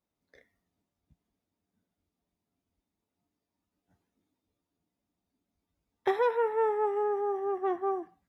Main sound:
laughter